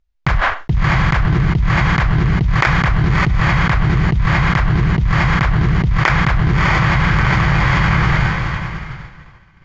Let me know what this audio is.
Dance loop 140bpm
Clap, Drum, House, Electro, Kick, Dance, Loop, EDM, Techno